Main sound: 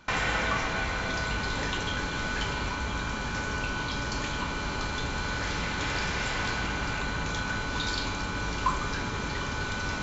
pump